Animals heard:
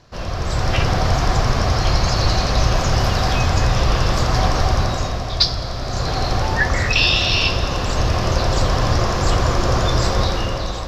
Red-winged Blackbird, Song Sparrow, Yellow Warbler, unidentified bird